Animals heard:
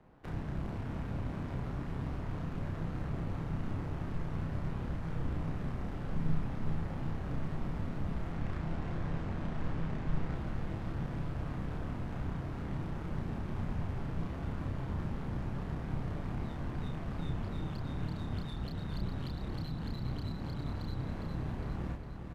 American Pipit